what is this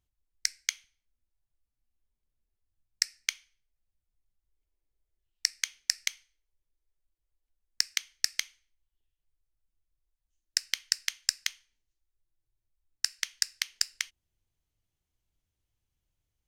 Recoding of a small hand held metal and plastic clicker for training dogs.
Recorded in stereo with an Edirol R44 recorder and a Rode NT4 microphone.